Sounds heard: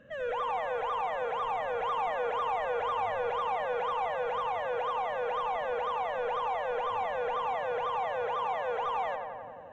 alarm